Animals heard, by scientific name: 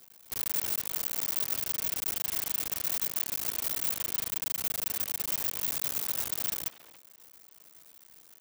Saga hellenica